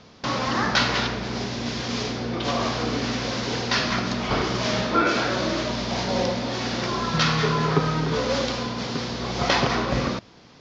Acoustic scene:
cafe